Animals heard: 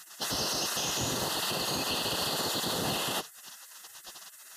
Black-throated Blue Warbler, Pine Warbler